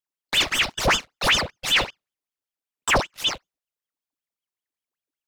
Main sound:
throat clearing